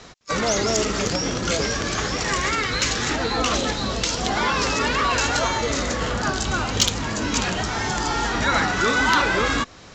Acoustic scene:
park